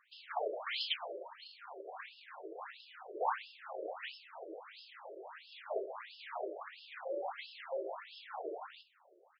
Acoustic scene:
restaurant